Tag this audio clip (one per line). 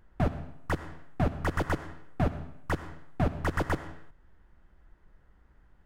120-bpm
loop
noise
noise-music
NoizDumpster
percussion
rhythm
synth-drums
TheLowerRhythm
TLR
VST